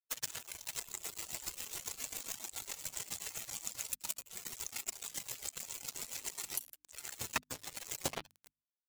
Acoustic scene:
kitchen